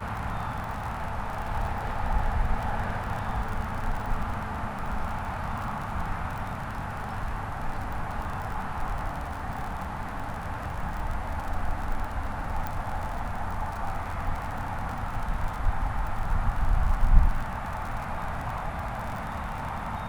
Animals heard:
Blue Jay